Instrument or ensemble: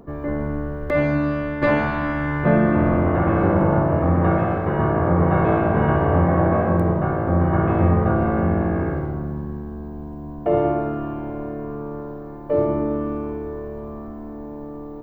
solo piano